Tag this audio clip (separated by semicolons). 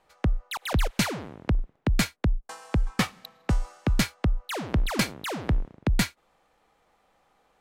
dubstep; laser; lasergun; spaceship; 120bpm; delay; drum; synthesizer